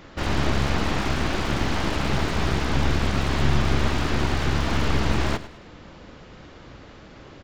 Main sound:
fan